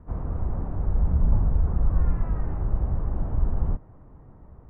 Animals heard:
Long-tailed Manakin